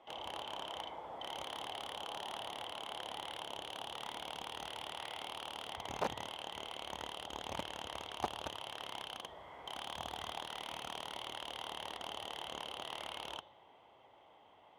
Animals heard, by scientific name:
Gryllotalpa vineae